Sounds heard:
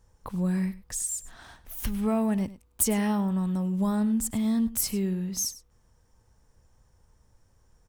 female speech and woman speaking, human voice, speech